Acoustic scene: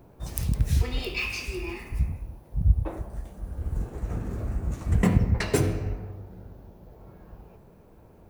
elevator